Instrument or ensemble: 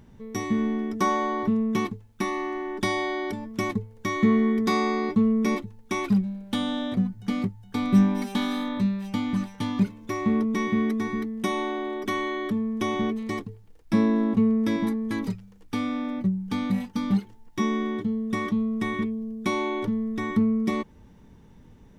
acoustic guitar